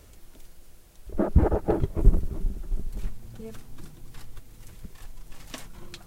Make Fire
Burn, Fire